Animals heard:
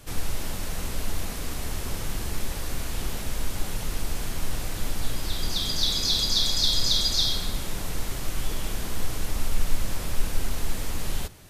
Blue-headed Vireo, Ovenbird